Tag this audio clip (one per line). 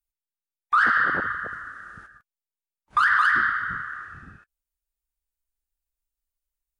car
sound
Lock